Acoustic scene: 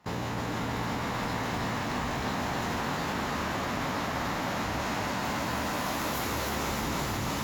street